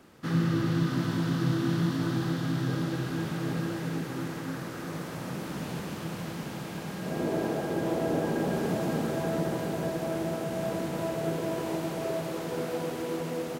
meditation pad
a nice padsound with lots of relaxing ingridients.
pad, relaxation